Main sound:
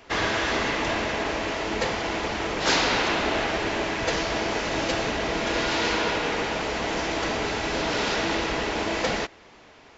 fan